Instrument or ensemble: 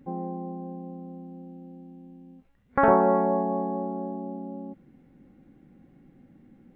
electric guitar